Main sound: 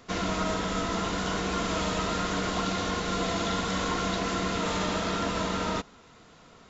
pump